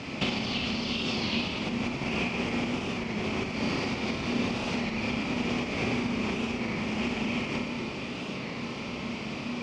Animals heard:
Eastern Wood pewee, Ovenbird, Pine Warbler